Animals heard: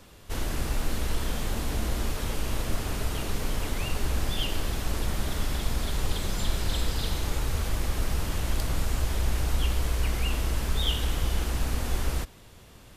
Blackburnian Warbler, Ovenbird, Scarlet Tanager